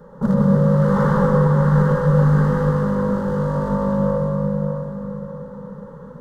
Tech Horn
A blaring horn made up of lots of synthetic sounds layered over the top of one another.